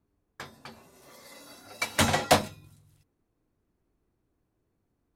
Metal bar swipe and hit
Two metal bars sliding along each other then falling, hitting metal bin